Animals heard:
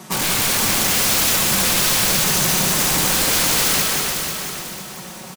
Hadada Ibis